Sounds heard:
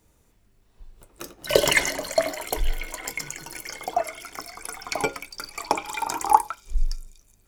liquid